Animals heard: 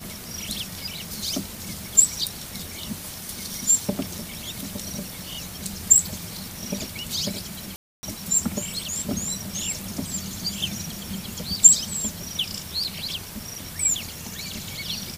Red-cheeked Cordonbleu, Scarlet-chested Sunbird